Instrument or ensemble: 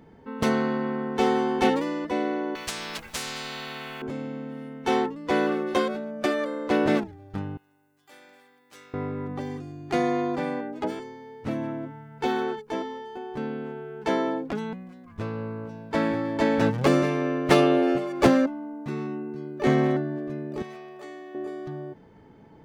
acoustic guitar